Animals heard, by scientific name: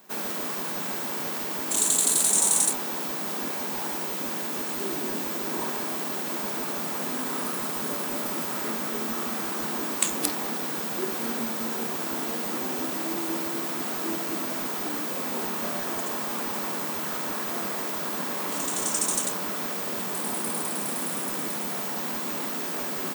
Chorthippus biguttulus